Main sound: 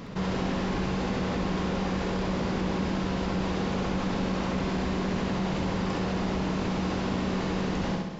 pump